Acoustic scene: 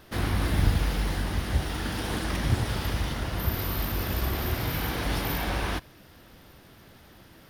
residential area